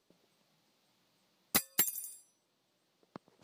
the sound of metal (butterknife, wrench, hammer, screwdriver, whatever you want?)being dropped on a concrete surface. recorded w/ my iphone 4s. enjoy!